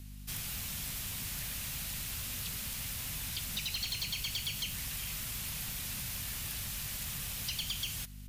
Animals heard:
Mariqua Sunbird